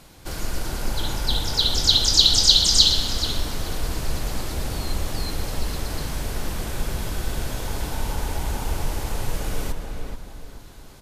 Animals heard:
Black-throated Blue Warbler, Nashville Warbler, Ovenbird